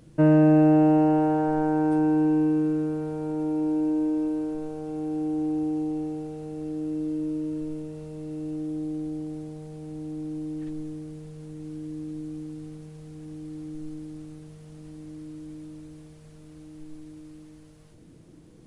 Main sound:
piano